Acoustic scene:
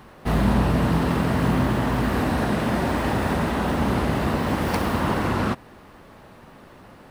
residential area